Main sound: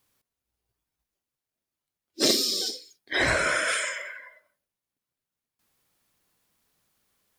sigh